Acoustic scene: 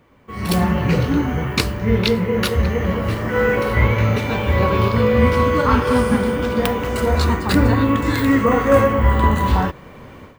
park